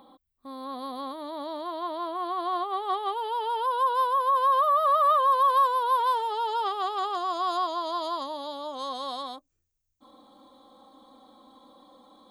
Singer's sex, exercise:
female, scales